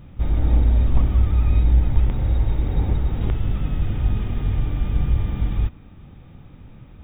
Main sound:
mosquito